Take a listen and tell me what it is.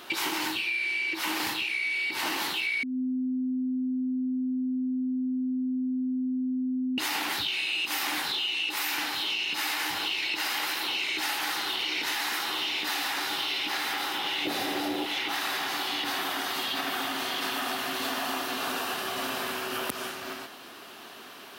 Liquid nitrogen being dispensed from a tank into a liquid nitrogen holder. I'm not sure why the tanks scream and breathe like that but they all seem to do it. The gas rushing is nitrogen that has evaporated, the sound gets lower as liquid goes through the hose.